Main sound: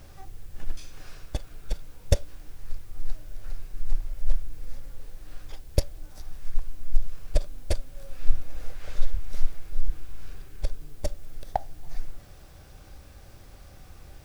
mosquito